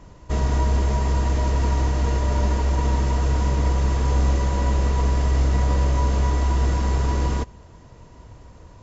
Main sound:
fan